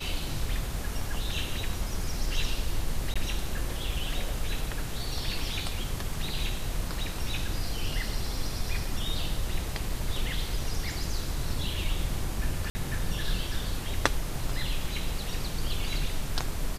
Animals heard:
Chestnut-sided Warbler, Hermit Thrush, Ovenbird, Pine Warbler, Red-eyed Vireo